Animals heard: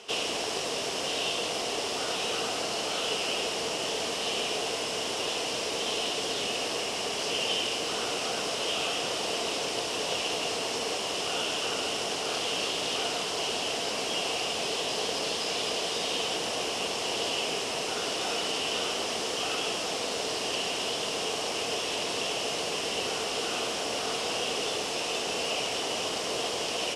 American Crow, Ovenbird, Red-eyed Vireo